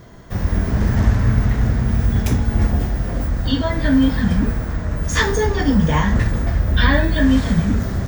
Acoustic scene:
bus